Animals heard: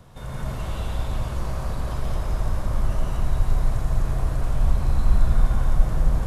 Black-capped Chickadee, Common Grackle